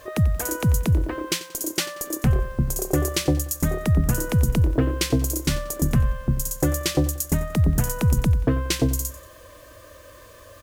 Trap130bpm
A little something I mixed together in FL Studio 12, made for fun and shared for fun too!
(Made 17th December 2015 02:47am)
If you don't..